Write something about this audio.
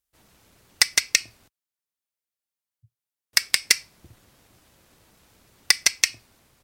A Spanish castanets recording with noise removal after selecting a noise profile. At the end, a fade out.